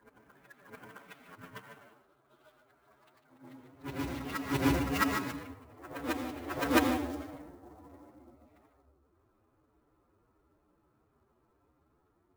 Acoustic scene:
kitchen